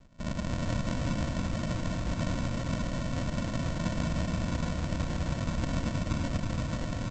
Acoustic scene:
park